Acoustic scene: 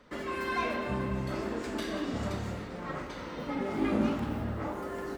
cafe